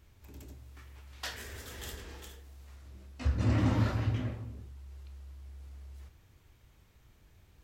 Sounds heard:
footsteps, keyboard typing, wardrobe drawer open close